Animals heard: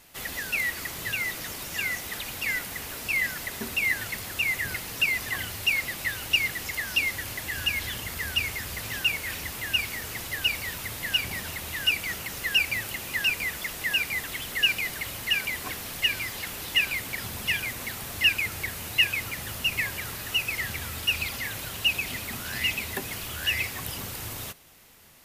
Red-and-yellow Barbet